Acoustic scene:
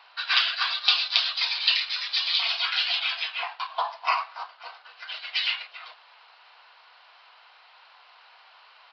restroom